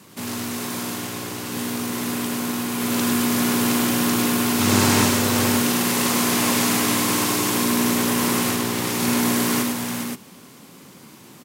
Soma Ether Recording Electromagnetic field
Recorded with Ether from Soma and H2N Field Recorder